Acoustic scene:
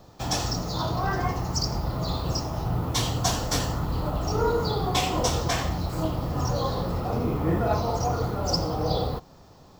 residential area